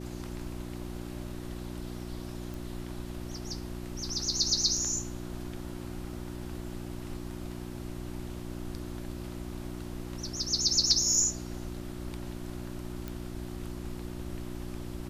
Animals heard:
Black-throated Blue Warbler